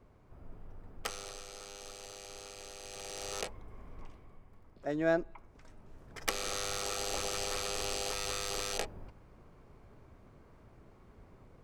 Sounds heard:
alarm, door, domestic sounds and home sounds